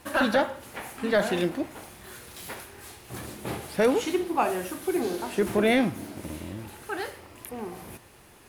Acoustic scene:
crowded indoor